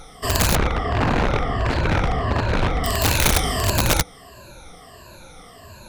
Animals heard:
Red-winged Blackbird, Song Sparrow